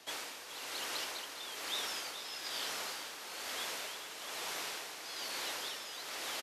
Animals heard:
Eurasian Skylark, Hawaii Amakihi